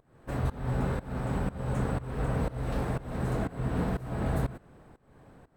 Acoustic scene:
elevator